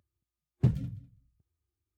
Wall Bump 1
A single bump sound from me accidentally hitting the wall while recording videos. I liked the sound of it so I uploaded it here. It was recorded with a Blue Yeti Microphone using Audacity.
hit, dry, surface, wood, wall, hollow, thump, thud, knock, bump, low-pitch, impact, low-rumble